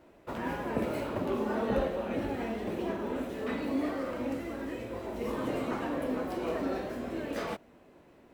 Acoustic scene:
crowded indoor